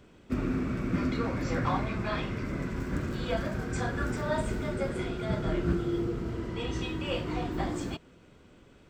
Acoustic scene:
subway